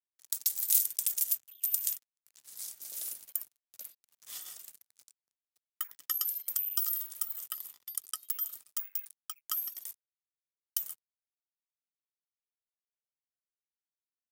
coin drop multiple glass bottle concrete money treasure gold-002
drop, clean, bottle, treasure, gold, money